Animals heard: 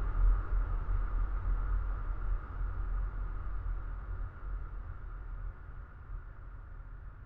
Alder Flycatcher, Blue Jay